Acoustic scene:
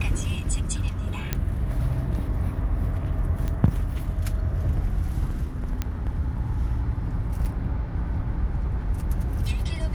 car